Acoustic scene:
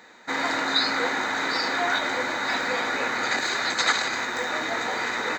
bus